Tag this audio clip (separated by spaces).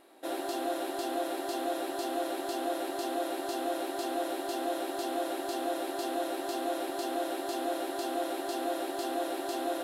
delay cut color ccmixter shifting cc